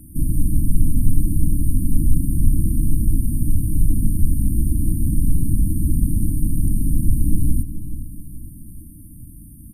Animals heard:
Eastern Wood pewee, Pine Warbler, Red-eyed Vireo, Wood Thrush